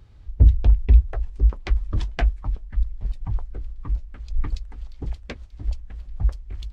Running on a carpet over wood floor
carpet, fast, floor, footsteps, run, running, shoes, sneakers, steps, wood